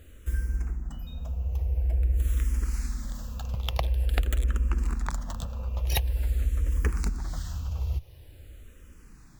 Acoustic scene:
car